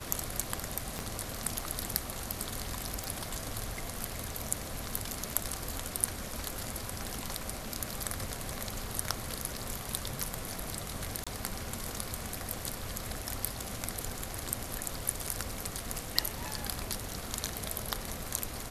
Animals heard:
Wood Duck